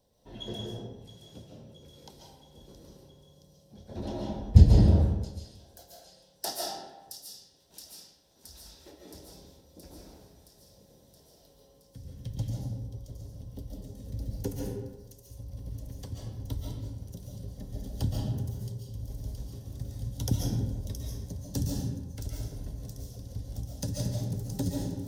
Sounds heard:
door open close, footsteps, keyboard typing, light switch